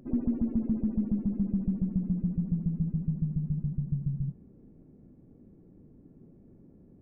used intensively in the final chapter of "Ambienta" soundtrack! i'm proud enough of this sound that I have tried to design and re-produce for along time till obtaining a satisfactory result (i realized the square waveform was the key!!). it's a classic moog sweep you can ear in many many oldschool and contemporary tunes (LCD Soundsystem "Disco Infiltrator"; Luke Vibert "Homewerks"; Beck "Medley of Vultures" ..just to make a few examples). sound was bounced as a long sweep, then sliced as 6 separate perfectly loopable files to fit better mixes of different tempos: first 2 files is pitching up, pt 2 and 3 are pitching down, last 2 files are 2 tails pitching down. Hope you will enjoy and make some good use (if you do, please let me ear ;)